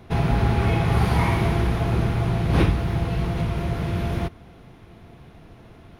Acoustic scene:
subway